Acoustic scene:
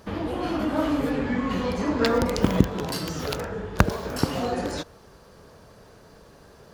restaurant